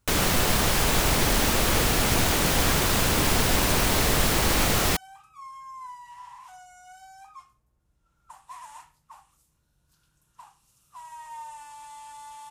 Horribly offensive sound of the plastic sprayer on our hose.
awful, noise, water, faucet, squeak, hose